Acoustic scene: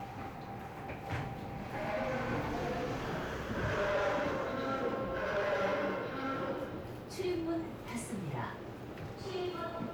subway